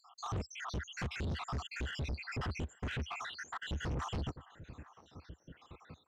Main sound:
slide rail